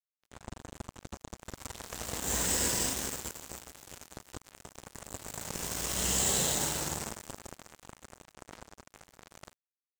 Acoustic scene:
street